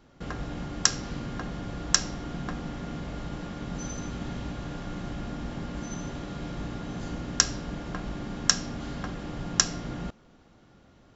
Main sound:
valve